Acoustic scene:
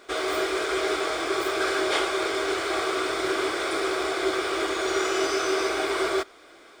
subway